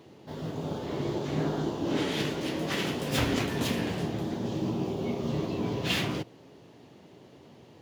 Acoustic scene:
elevator